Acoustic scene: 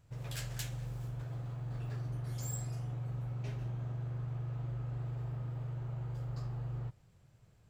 elevator